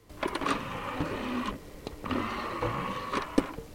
CD-Tray Old model
This is a recording i took of a old CD-Rom drive in my system.
It has the opening sound first then the button click then the retracting sound.
circa 1999 DVD-Rom player ripped from a old gateway computer that died.
I hope some of you make great use of this sound.
more will be coming.
Enjoy!
cd, machine, mechanical, rom, technological, technology, tray